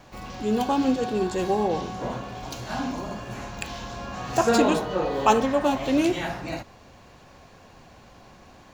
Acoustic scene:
restaurant